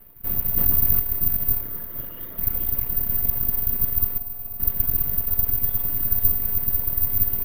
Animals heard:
Hermit Thrush